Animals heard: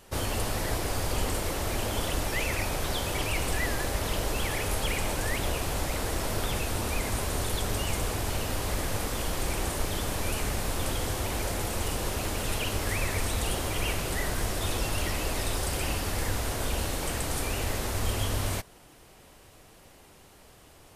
Black-headed Grosbeak